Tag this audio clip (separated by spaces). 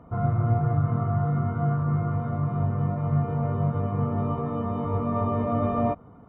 beat beep bop created dance electronic electronica loop loops Manipulated music Sample song sound track